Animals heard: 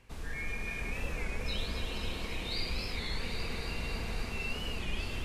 Iiwi, Red-billed Leiothrix